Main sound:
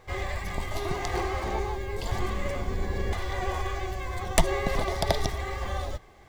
mosquito